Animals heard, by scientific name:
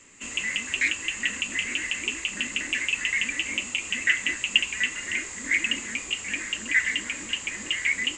Boana bischoffi, Leptodactylus latrans, Sphaenorhynchus surdus